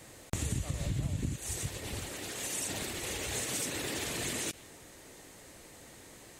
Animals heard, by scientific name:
Aleeta curvicosta